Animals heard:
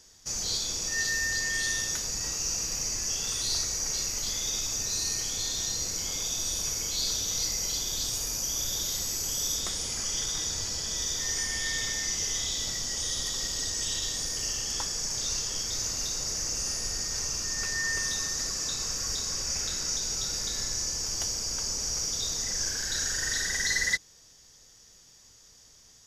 Cinereous Tinamou, Cinnamon-throated Woodcreeper, Rufous-fronted Antthrush, unidentified bird